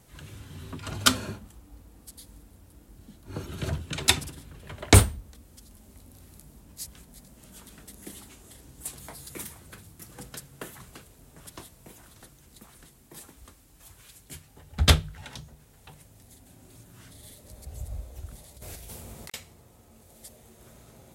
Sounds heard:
door open close, footsteps, light switch, wardrobe drawer open close